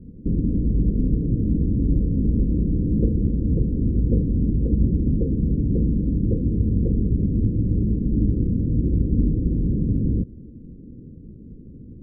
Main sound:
valve